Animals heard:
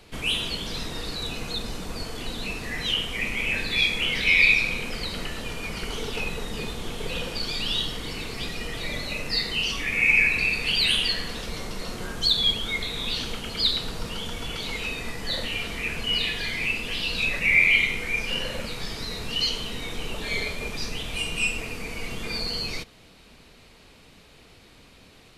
Hawaii Amakihi, Iiwi, Red-billed Leiothrix